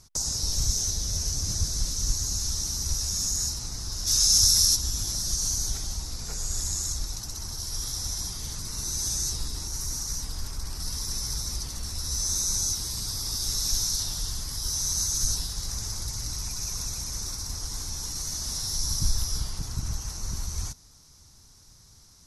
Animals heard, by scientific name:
Magicicada cassini